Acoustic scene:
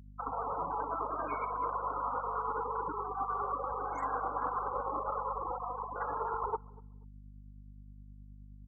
subway station